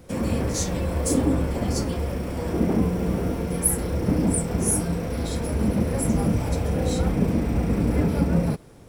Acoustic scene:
subway